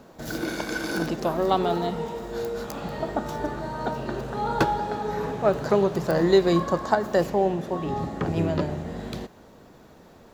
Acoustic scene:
cafe